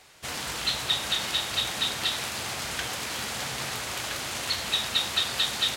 After a strong thunderstorm, I took this light rain in the garden. You can hear very quietly a siren in the background and a train horn
light, field-recording, ambience, birds, ambient, wind, rain, ambiance, garden, nature